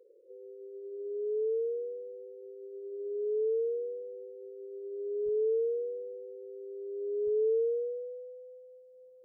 I made a sort of ringing sample in Adobe Audition, then applied an echo effect to it.